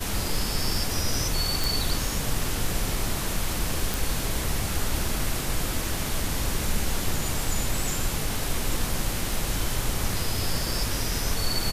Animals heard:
Black-throated Green Warbler, Blackburnian Warbler